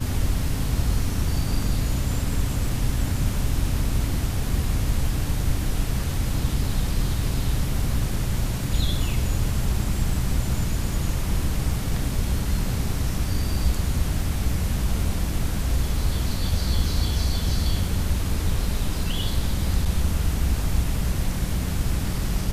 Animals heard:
Black-throated Green Warbler, Blue-headed Vireo, Golden-crowned Kinglet, Ovenbird